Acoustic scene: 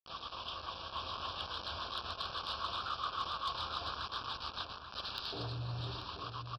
restroom